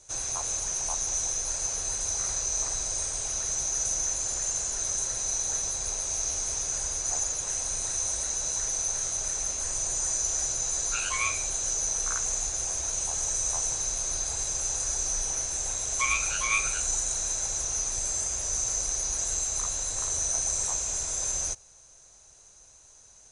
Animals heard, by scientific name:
Boana albomarginata, Phyllomedusa distincta